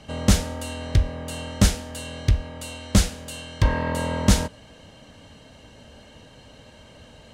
Dark drums for tense scenes.
Made in Mixcraft 8 Pro Studio.
Instruments:
Paino: Keyboard - Piano > Acoustic Piano
Kick: Percussion - Drums > Kick Drum
Snare: Percussion - Drums > Snare Drum
Cymbals: Percussion - Cymbals > Ride Cymbal
dark, loop, creepy, drum